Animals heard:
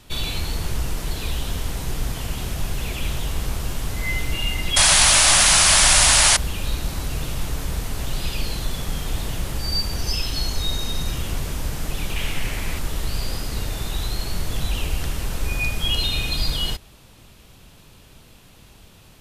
Eastern Wood pewee, Hermit Thrush, Red-eyed Vireo